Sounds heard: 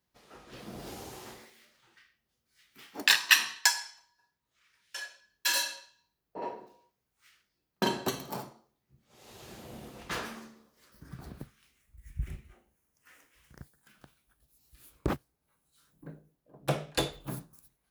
cutlery dishes, door open close, wardrobe drawer open close